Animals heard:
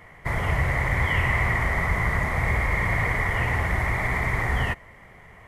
Veery